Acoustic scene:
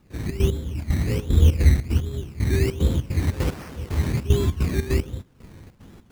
park